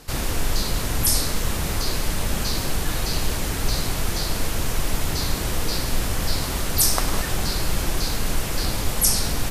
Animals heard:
Eastern Chipmunk